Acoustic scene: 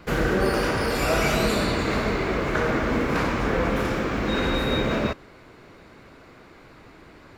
subway station